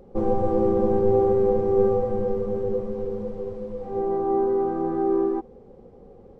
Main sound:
crying